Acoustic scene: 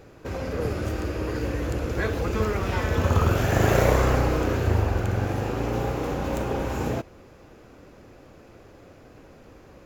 residential area